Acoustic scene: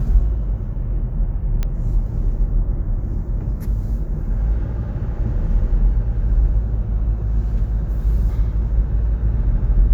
car